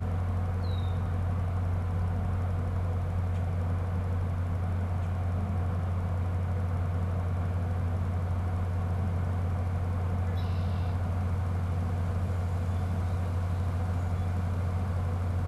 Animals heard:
Red-winged Blackbird, Song Sparrow